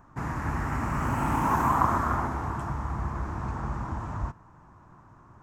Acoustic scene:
street